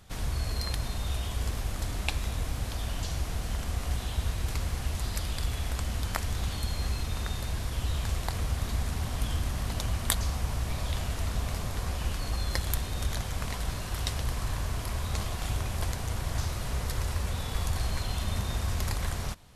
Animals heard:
Black-capped Chickadee, Red-eyed Vireo